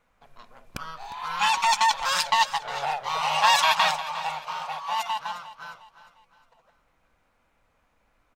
cibolo geese04
Geese honking at Cibolo Creek Ranch in west Texas.
animal, geese, honking